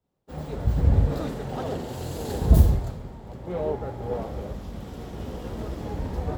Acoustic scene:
street